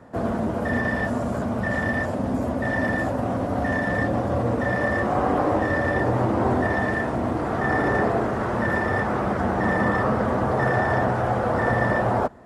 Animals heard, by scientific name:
Oecanthus rileyi